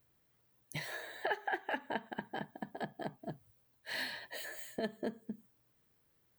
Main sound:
laughter